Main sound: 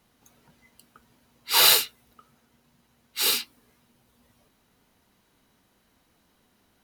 sniff